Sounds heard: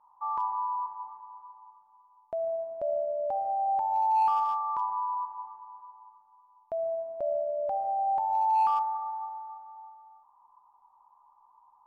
alarm